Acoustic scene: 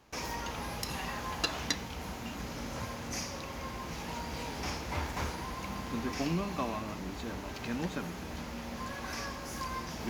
restaurant